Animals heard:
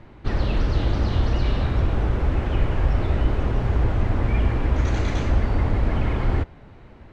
Gray Catbird, Ovenbird